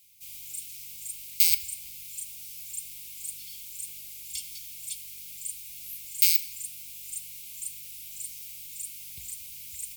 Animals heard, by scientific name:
Poecilimon thessalicus